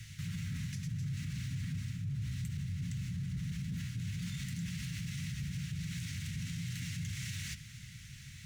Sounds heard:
thunder, thunderstorm